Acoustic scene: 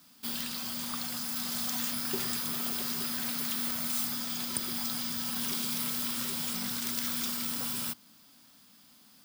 restroom